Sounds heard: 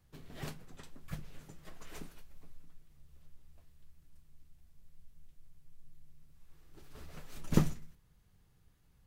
zipper (clothing), domestic sounds and home sounds